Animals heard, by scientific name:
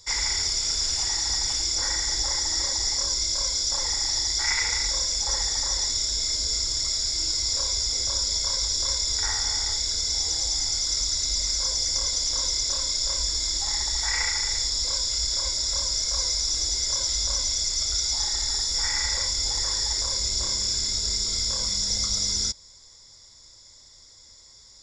Boana albopunctata, Boana lundii